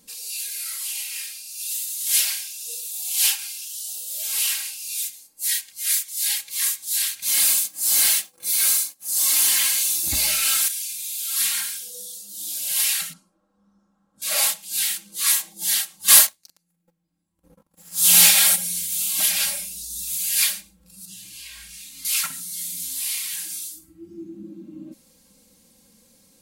Sound of a cloth cleaning a table. Recorded with a Zoom H4N